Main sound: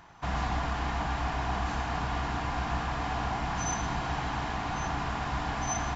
fan